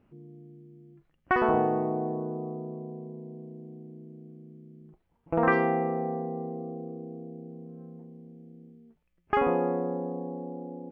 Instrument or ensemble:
electric guitar